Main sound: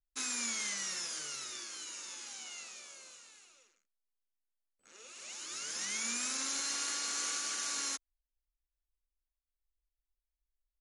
power drill